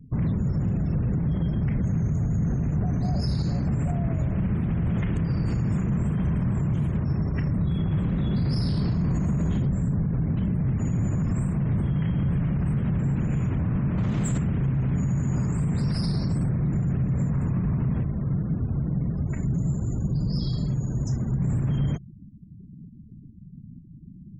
Dominikaaninen tasavalta, linnut, aallot / Dominican Republic, birds in the jungle near the seashore, hollow waves
Eksoottisia lintuja viidakossa lähellä meren rantaa, taustalla kumeaa aaltojen kohinaa.
Paikka/Place: Dominikaaninen tasavalta / Dominican Republic
Aika/Date: 13.03.1996
Finnish-Broadcasting-Company, Yleisradio, Birdsong, Merenranta, Viidakko, Caribbean, Linnut, Karibia, Yle, Soundfx, Sea, Meri, Field-Rrecording, Linnunlaulu, Seashore, Tehosteet